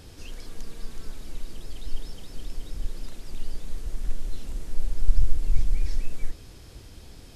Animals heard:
Hawaii Amakihi, Red-billed Leiothrix